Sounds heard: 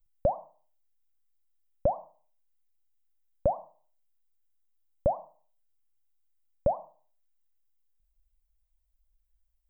drip, liquid